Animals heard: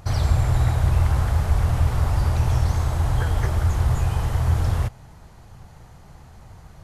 Common Yellowthroat